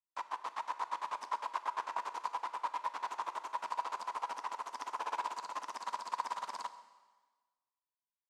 Metallic sound first granulated, then combfiltered, then waveshaped. Very resonant.
comb, grain, metal, resonance, waveshape